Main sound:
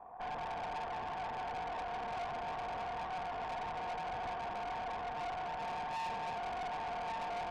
fan